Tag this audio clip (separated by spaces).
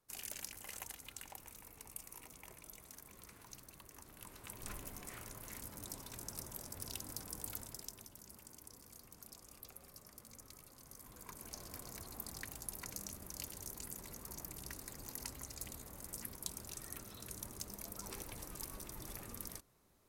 porto water